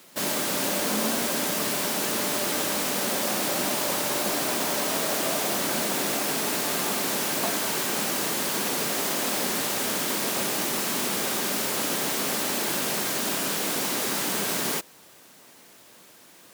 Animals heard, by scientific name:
Chorthippus mollis